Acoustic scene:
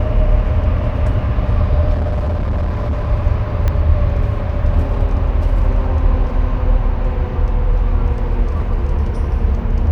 car